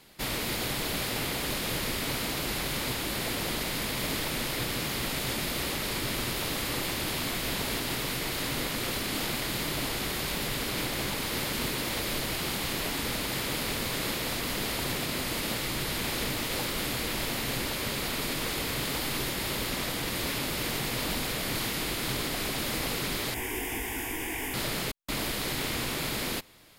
Waterfall in the Harzmountains
The Harzmountains
are some hills in the north of Germany, covered mostly with pinetrees.
Some of these streams are manmade, to drive the mining machinery s.th.
like 400 years ago. This waterfall is part of that network.This
waterfall was recorded on the 1st of September 2007 with a Sharp MD-DR
470H minidisk player and the Soundman OKM II binaural microphones.